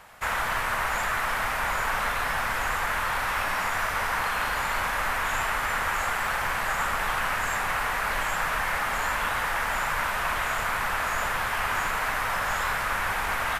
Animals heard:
Black-throated Green Warbler, Golden-crowned Kinglet, Red-eyed Vireo